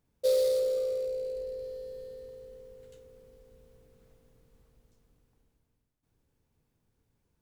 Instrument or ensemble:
mbira mavembe (gandanga)